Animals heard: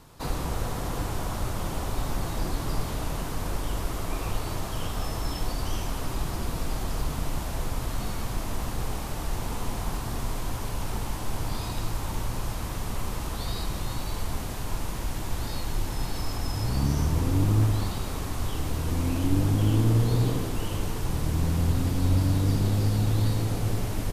Black-throated Green Warbler, Hermit Thrush, Ovenbird, Scarlet Tanager